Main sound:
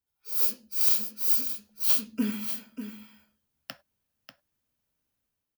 sniff